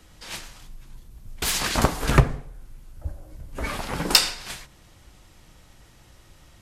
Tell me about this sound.
opening and closing an umbrella
close, open, rain, umbrella